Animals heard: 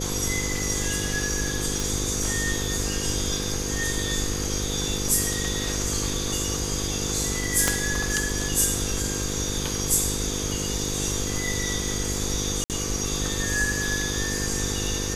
Amazonian Pygmy-Owl, Bartlett's Tinamou